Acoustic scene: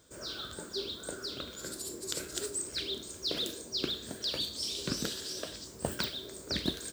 park